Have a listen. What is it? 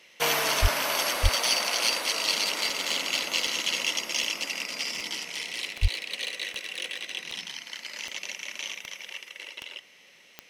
Fein angle grinder 125mm (electric) turned on, running freely and slowing down.